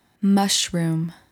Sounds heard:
female speech and woman speaking, speech, human voice